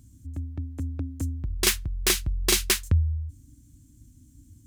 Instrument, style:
drum kit, rock